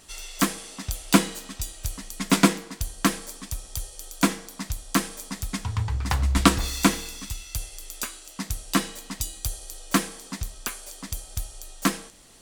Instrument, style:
drum kit, middleeastern